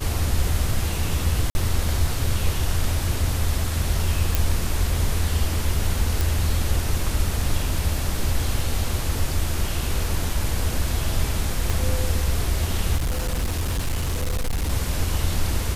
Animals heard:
Mourning Dove, Red-eyed Vireo